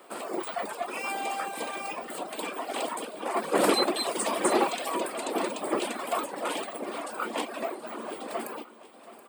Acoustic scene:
bus